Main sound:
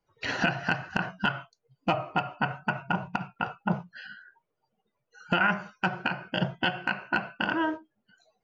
laughter